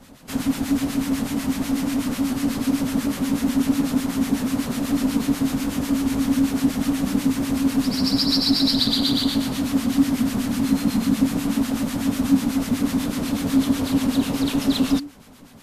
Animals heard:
Black-throated Green Warbler, Ovenbird, Pine Warbler